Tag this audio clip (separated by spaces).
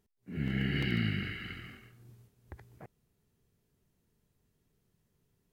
field-recording rage